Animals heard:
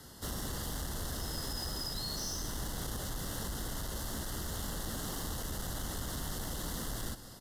Black-throated Green Warbler